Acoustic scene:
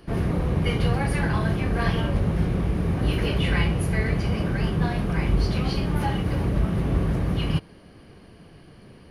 subway